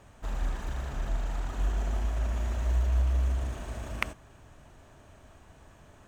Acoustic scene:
street